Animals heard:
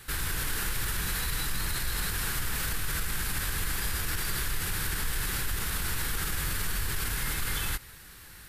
Hermit Thrush, Yellow-rumped Warbler